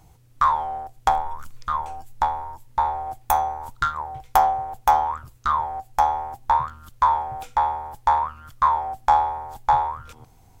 jaw harp
jaw-harp recorded on an Audio technica AT2020 USB
it's the thing Snoopy plays in the bus.
boing, bouncing, cartoon, jaw-harp, spring